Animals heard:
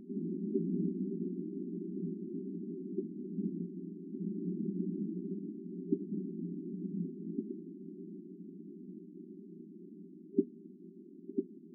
Eurasian Skylark